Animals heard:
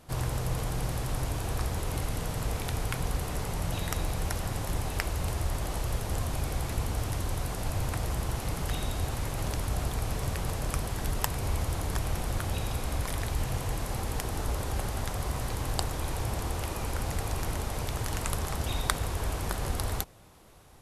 American Robin